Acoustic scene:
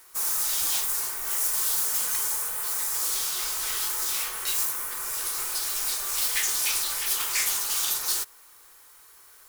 restroom